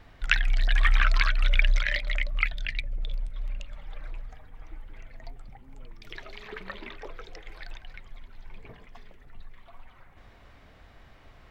paddling in lake lbj 08232013 1
Noises recorded while paddling in lake LBJ with an underwater contact mic